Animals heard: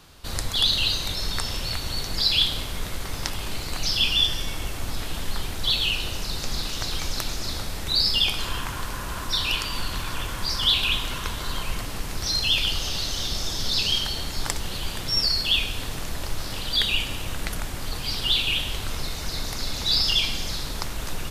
Black-throated Blue Warbler, Eastern Wood pewee, Indigo Bunting, Ovenbird, Red-eyed Vireo, Yellow-bellied Sapsucker